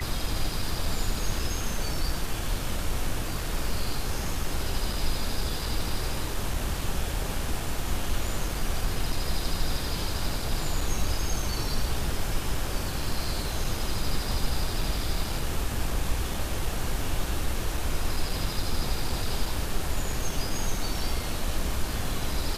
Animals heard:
Black-throated Blue Warbler, Brown Creeper, Dark-eyed Junco, Winter Wren